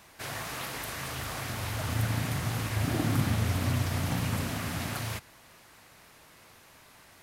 2 minutes record of rain. Used a TASCAM DR-05 digital audio recorder.